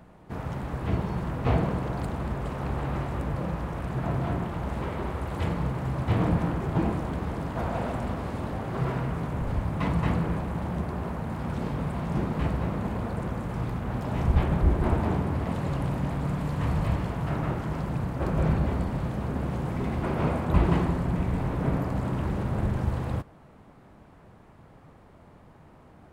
water under Leningradskiy bridge right-side 1
Water steam under Leningradsky bridge on the rigth river-side near bridge substructure.
Recorded 2012-10-13.
Russia, cars, river, rumble, water-stream